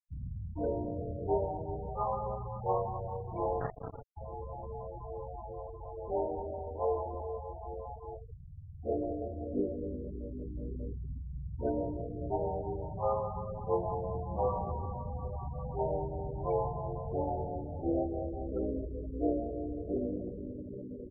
horror01 loop
A simple melody loop to create freaky Ambient.